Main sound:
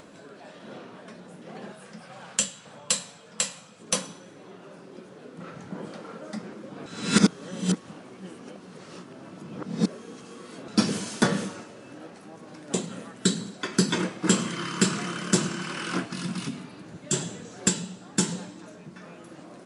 jackhammer